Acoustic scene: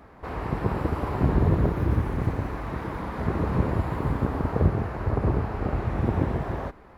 street